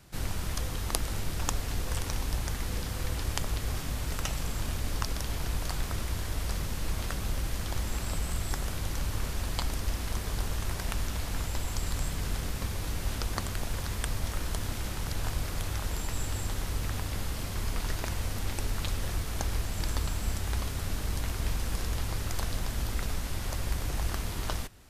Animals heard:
Golden-crowned Kinglet